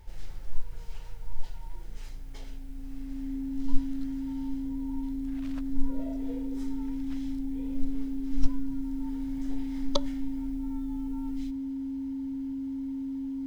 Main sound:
mosquito